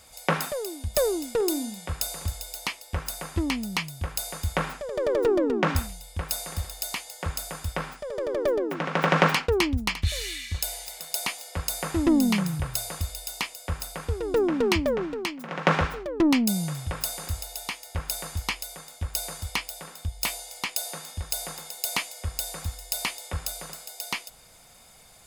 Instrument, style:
drum kit, latin